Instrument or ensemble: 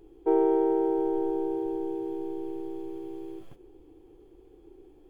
electric guitar